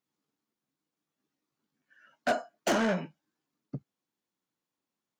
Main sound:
throat clearing